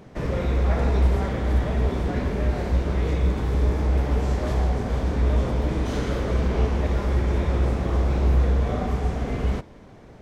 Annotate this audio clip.
metro subway platform light crowd heavy ventilation and hum Montreal, Canada
Canada, Montreal, crowd, heavy, hum, light, metro, platform, subway, ventilation